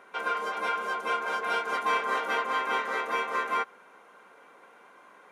Khaen Symphony 2
Created by Kimathi Moore for use in the Make Noise Morphagene.
“The sounds I've tried sound very good for the Morphagene i hope, and are very personal to me. That was bound to happen, they're now like new creatures to me, listening to them over and over again has made them very endearing to me. I also added my frame drums which I thought would be a good addition, sound tools, heater, Julie Gillum's woodstove, and a small minimalist piano composition.. In addition to the roster 2 of them are from Liz Lang, whom I wanted to include here as she was my sound/composition mentor.”
mgreel, morphagene